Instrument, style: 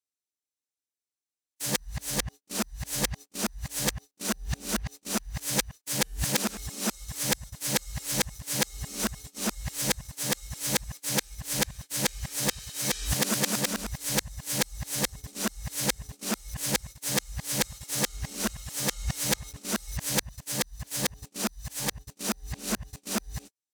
drum kit, punk